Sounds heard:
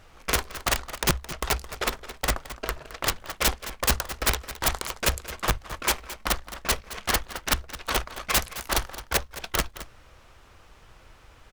run